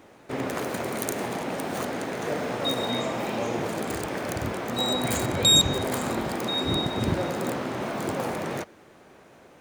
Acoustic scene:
subway station